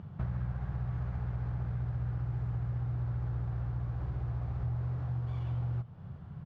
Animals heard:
Gray Catbird, Yellow-bellied Sapsucker